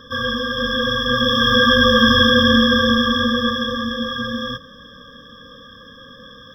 Synthetic ambiance reminiscent of planetary weirdness sounds from Star Trek, though it is not intended to emulate those. I can imagine this being used as just one component (drone) of any other-worldly situation. Just add the sonic sprinkles of your choice. All components of this sample were created mathematically in Cool Edit Pro.